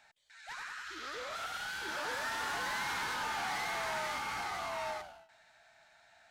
Pitch altered echoes of three different recordings of my voice.
shriek, terror, charge, legion, banshee, horror, shrill, game, echo, demon, piercing, multi, vocal, voice, RPG, horde